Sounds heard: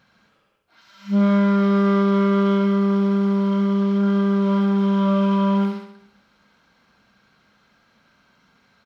wind instrument and woodwind instrument, musical instrument, music